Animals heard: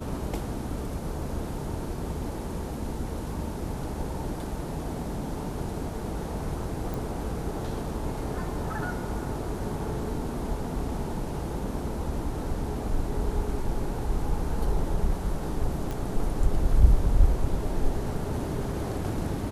Canada Goose